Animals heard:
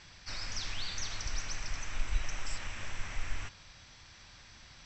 Louisiana Waterthrush